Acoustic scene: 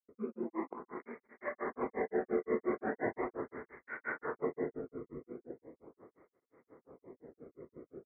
elevator